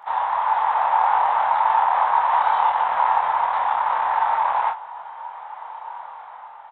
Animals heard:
American Goldfinch